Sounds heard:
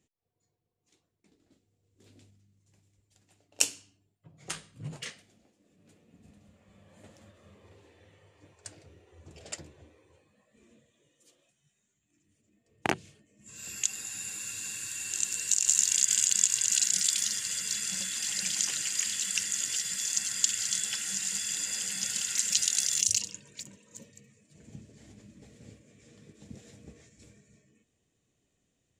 door open close, footsteps, light switch, running water, toilet flushing